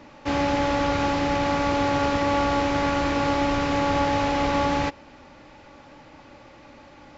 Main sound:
fan